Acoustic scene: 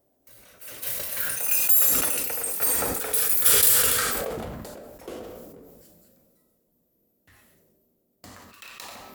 kitchen